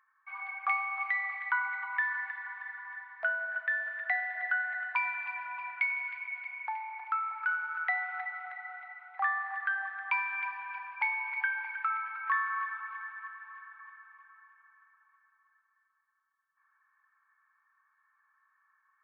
a delicate melody
A random melody played on a Rhodes piano, transformed somewhat to sound like a music box.
creepy, children, piano, music-box, ambient, musicbox, rhodes, atmosphere